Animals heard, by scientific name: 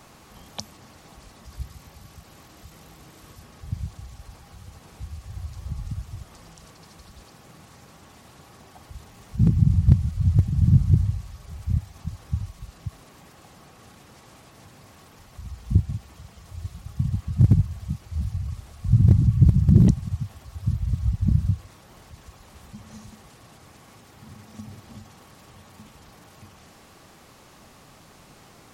Tettigettalna josei